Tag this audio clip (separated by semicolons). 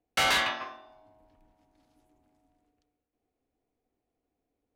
hit; loud; metal